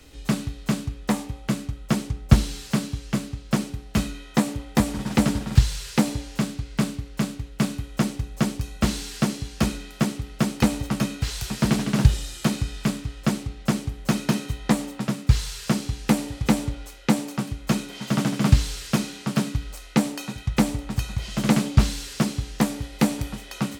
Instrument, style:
drum kit, soul